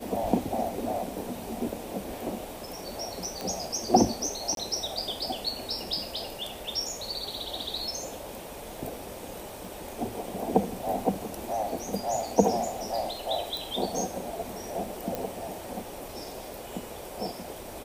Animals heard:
Brown Woodland-Warbler, Hartlaub's Turaco